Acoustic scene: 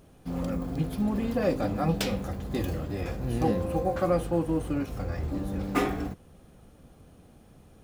restaurant